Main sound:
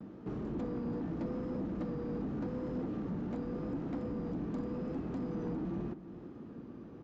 slide rail